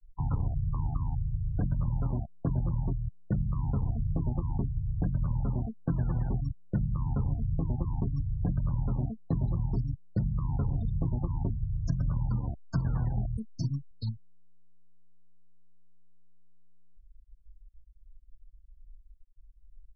Another melody for a indie videogame or something
bso, gameboy